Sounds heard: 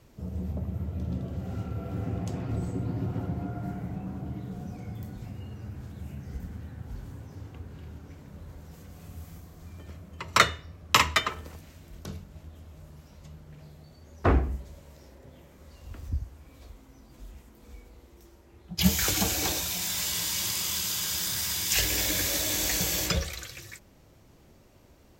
cutlery dishes, running water, wardrobe drawer open close